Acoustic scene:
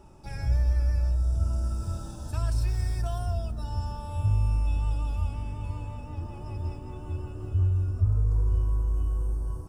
car